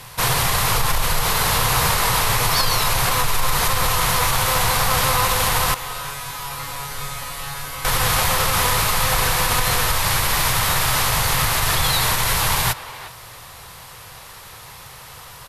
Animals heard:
Hawaii Amakihi